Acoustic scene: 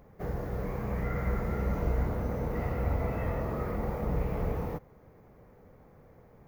elevator